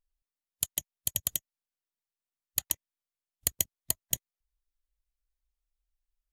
Mouse clicking 002
High quality recording of a computer mouse...